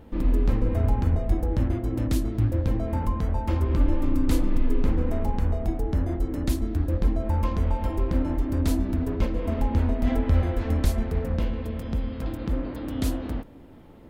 Music Loop I made, its faster beat and I think pretty sweet! It was made using An Ipad, garageband, various loops and whatnot. Some instruments provided are from myself, and also the smart instruments on garageband.
techno, trance, videogame, dance, music